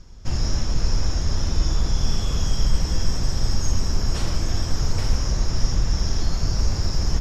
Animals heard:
Chestnut-winged Foliage-gleaner